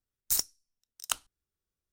Opening Soda Can
Opening a can of seltzer water.